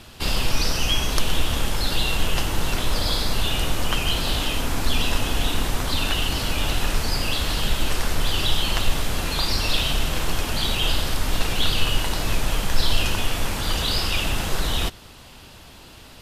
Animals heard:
Northern Parula, Red-eyed Vireo